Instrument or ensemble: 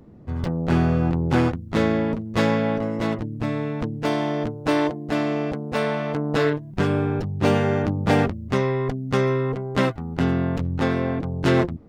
acoustic guitar